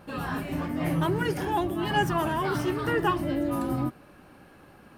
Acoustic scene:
crowded indoor